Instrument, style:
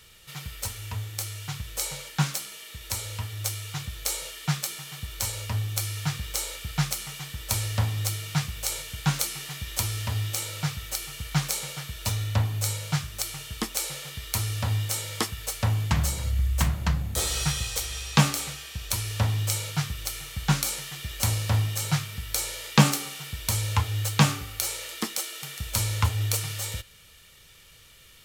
drum kit, afrocuban